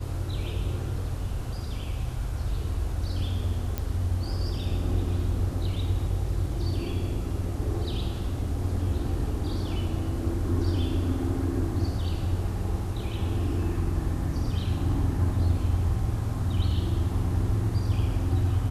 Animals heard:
Red-eyed Vireo